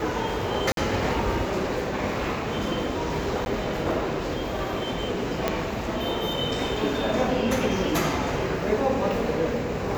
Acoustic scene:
subway station